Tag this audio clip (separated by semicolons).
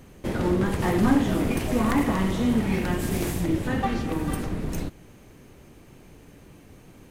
announcement; platform; railway; station; train